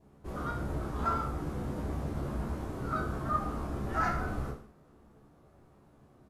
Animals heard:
Canada Goose